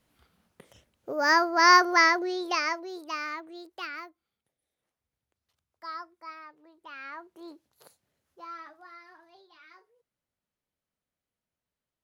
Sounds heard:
speech, human voice